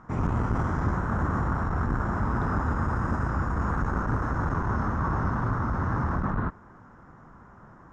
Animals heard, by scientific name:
Neotibicen canicularis